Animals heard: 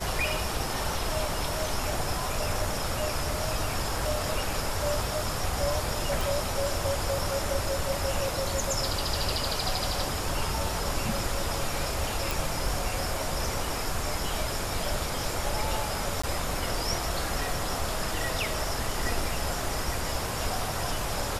Variable Sunbird